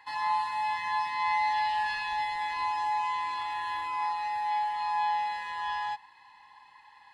8-1-08 EOWS 612 test
Friday, August 1st, 2008. 11:45am. Civil Defense monthly test of a Federal Signal EOWS 612(Emergency Outdoor Warning Siren, 6 drivers, 1200 watts, Rotating array). This one is in the community park/elementary school.
This siren is rated at about 120-125dB @ 100ft. I was at about 80ft away from it. Used an Edirol R-09(AGC off, LOW CUT on, MIC GAIN low, INPUT LEVEL 30) + Sound Professionals SP-TFB-2 Binaurals. Sound kind of clipped when the siren pointed at me at full blast. I did however find the optimal settings to record my next siren on September 1, 2008.
Sorry for the wind noise: even with windscreens, it got to the mics. I'll be looking into some more effective ways of cutting out wind.
civil, signal, tsunami, eows, binaural, defense, raid, siren, honolulu, hurricane, 612, air, hawaii, federal